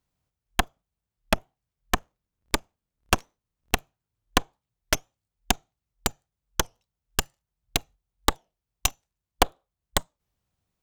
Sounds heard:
wood